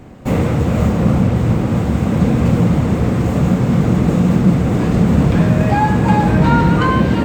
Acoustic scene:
subway